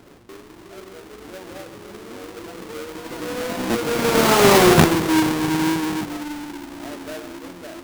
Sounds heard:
motorcycle, engine, motor vehicle (road), vehicle